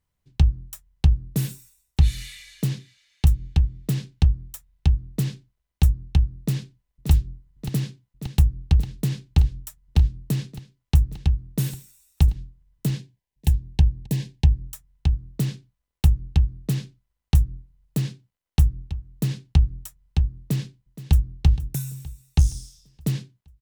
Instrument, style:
drum kit, rock